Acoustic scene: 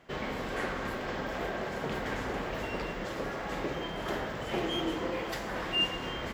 subway station